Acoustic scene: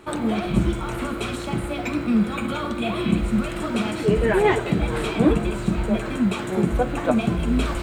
restaurant